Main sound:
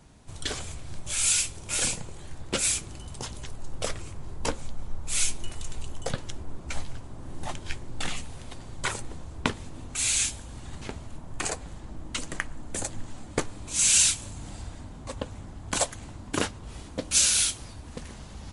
footsteps